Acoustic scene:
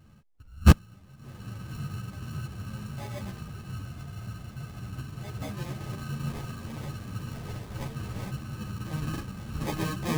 car